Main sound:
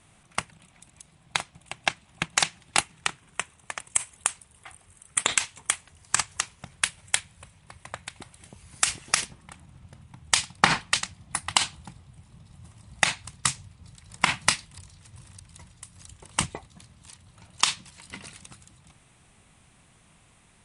fire